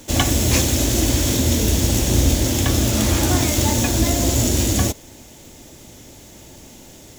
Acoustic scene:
restaurant